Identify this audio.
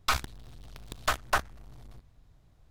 industrial loop mono
techno, electronic, rythm, effect, loop, clap, drum, electro, dance, expeimental, industrial, ambience, glitch, beat, ambient, sfx, noise, rhytmic, loops, clapping, drum-loop